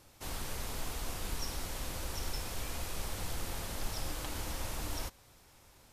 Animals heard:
Red Squirrel